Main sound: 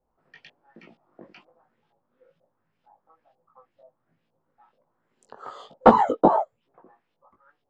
cough